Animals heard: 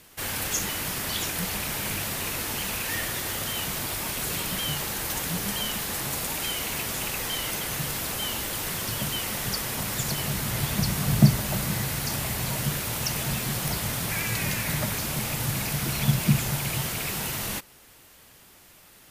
Red-fronted Barbet, White-bellied Go-away-bird